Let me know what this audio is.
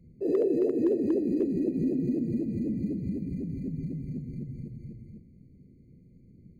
drop sinus 800 100 reverb
Ideal for making house music
Created with audacity and a bunch of plugins
ping, house, fx, acid, quality